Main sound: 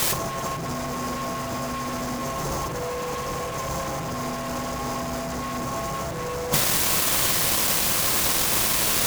slide rail